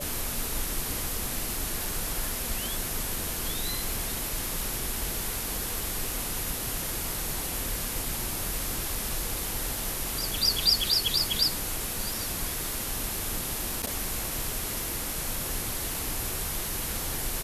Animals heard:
Hawaii Amakihi